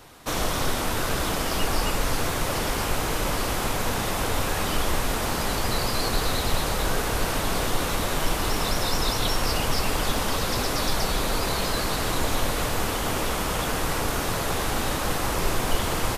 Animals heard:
Green-tailed Towhee, Mountain Quail, Western Tanager, Yellow-rumped Warbler